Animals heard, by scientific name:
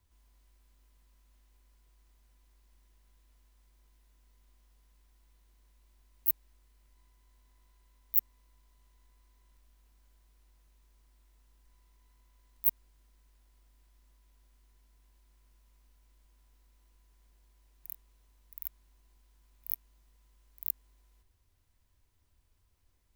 Phaneroptera nana